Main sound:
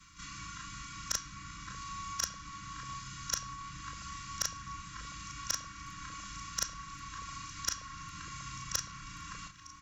valve